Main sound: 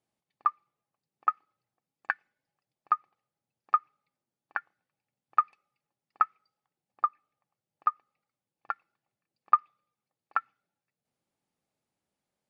drip